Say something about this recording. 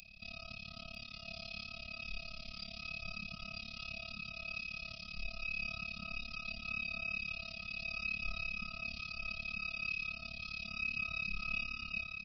singing-bowl-wood02
Another recording of the same singing bowl played with the wood part of the mallet. This is supposed to match the third chakra, also known as the throat chakra.
bowl, tibetan